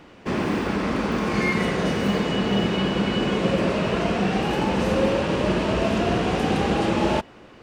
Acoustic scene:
subway station